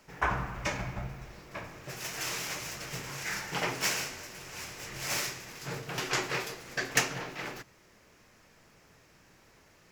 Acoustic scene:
restroom